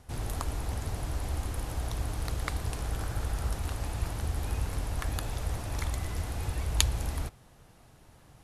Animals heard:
unidentified bird